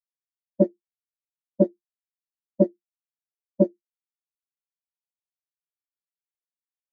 O Trashy Snare
I took a snare hit from a song I recorded on and tweaked the gate, eq, reverb. It's a vintage 4 inch wood snare.
trashy-snare, vintage-snare, gated-snare